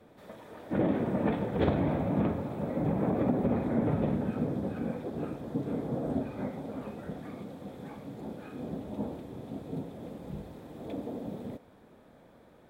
A recording of a thunderstrike I got while sitting outside on the porch.